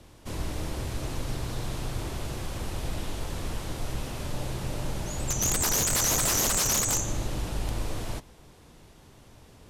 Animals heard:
Black-and-white Warbler